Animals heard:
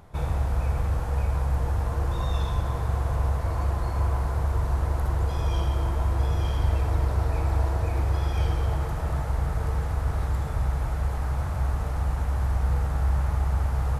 Blue Jay, Northern Cardinal